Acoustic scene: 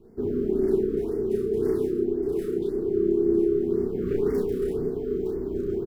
bus